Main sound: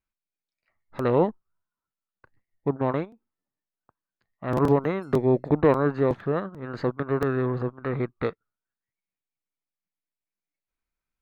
cough